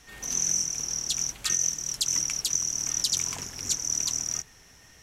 Hummingbirds buzzing near a feeder.